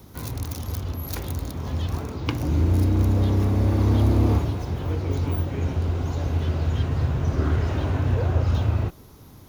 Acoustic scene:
residential area